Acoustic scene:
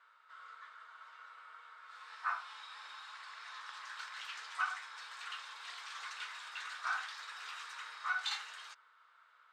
restroom